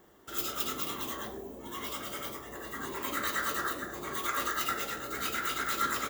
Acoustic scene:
restroom